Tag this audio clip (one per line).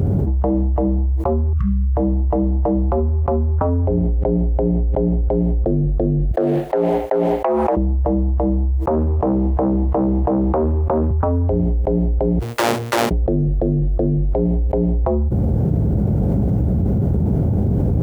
Loop
Bass
Stab
Electric-Dance-Music
EDM
Bassline
House
Electro